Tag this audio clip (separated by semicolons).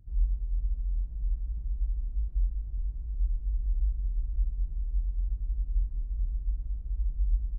bass; computer-generated; deep; hum; low; rumble